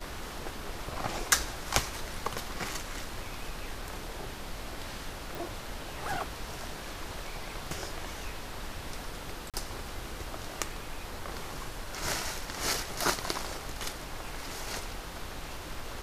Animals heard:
Red-eyed Vireo